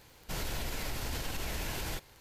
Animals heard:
American Robin